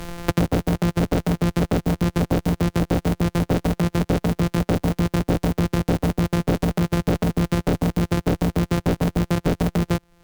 Kind of an alien like alarm.
It was created with my Pulsar Synthesis Synthesizer i build in Pure Data.
Does have a much better effect with some 0.1 s Echo.